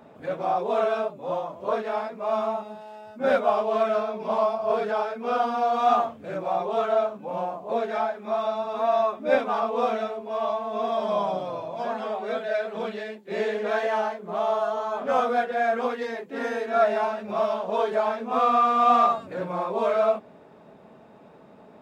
Song number 5 from the "Kayapo Chants". Group of male Kayapó native brazilian indians singing "the warrior chant", in "Las Casas" tribe, in the Brazilian Amazon. Recorded with Sound Devices 788, two Sennheiser MKH416 in "AB" and one Sennheiser MKH60 in center. Mixed in stereo.
amazon, brasil, brazil, caiapo, chant, field-recording, indian, indio, kayapo, male-voices, music, native-indian, rainforest, ritual, tribal, tribe, tribo, voice, warrior